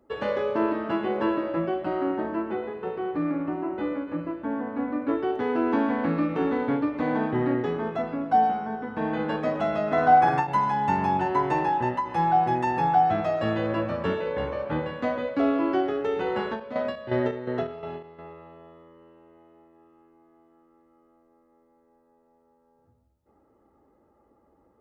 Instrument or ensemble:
solo piano